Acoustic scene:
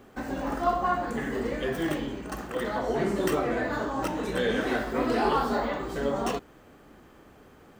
cafe